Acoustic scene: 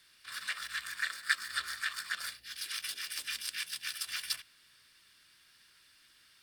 restroom